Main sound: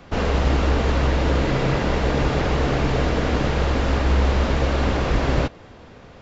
fan